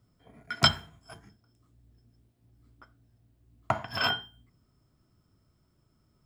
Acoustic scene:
kitchen